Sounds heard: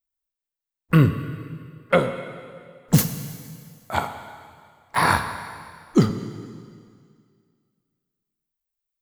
human voice